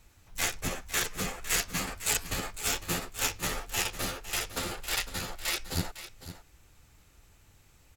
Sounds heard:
scissors, domestic sounds and home sounds